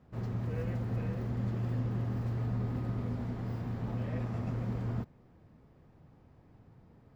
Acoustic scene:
subway